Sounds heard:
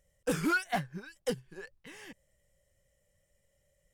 cough, respiratory sounds